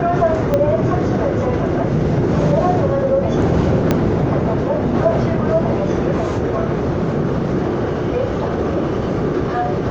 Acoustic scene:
subway